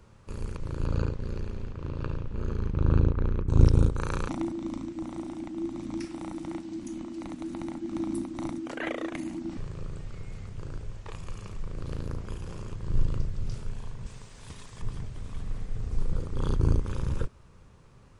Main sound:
cat meow